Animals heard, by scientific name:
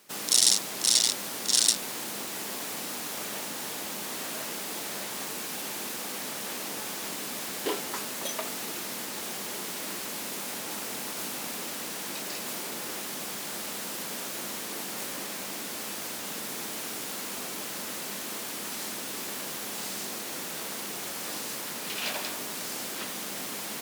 Chorthippus mollis